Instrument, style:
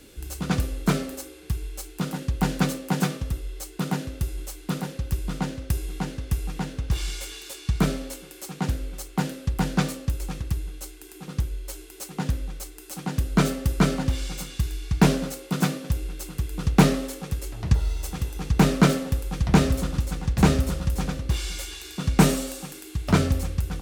drum kit, jazz